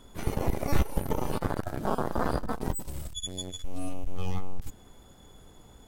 Strongly dehissed, normalized, both channels mixed together.